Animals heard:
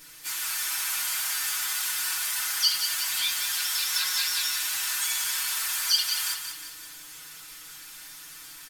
Dusky Flycatcher, MacGillivray's Warbler, Mountain Chickadee, Mountain Quail